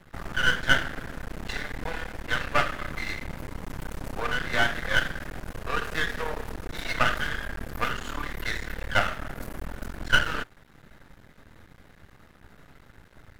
0087 Fish seller female and male
Fish seller female and male with a speaker. Traffic background
20120118